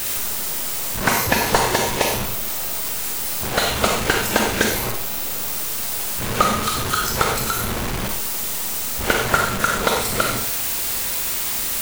Teeth Snapping
Me chomping down in front of my mic. I needed a sound for mouths forming out of a wall and biting at people but missing.
chew, chomp, crunch, snapping